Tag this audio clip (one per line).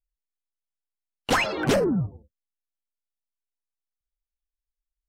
shutdown
down
artificial
power-down
film
FX
voice
robot
power
machine
space
computer
galaxy
deflate
static
energy
game
charge
electronic
starship